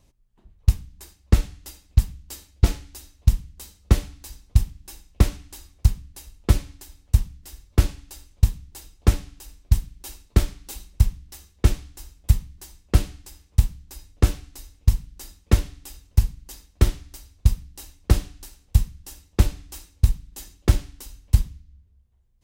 mLoops #4 93 BPM
A bunch of hip-hop drum loops mixed with compression and EQ. Good for Hip-Hop.
Compressed, BPM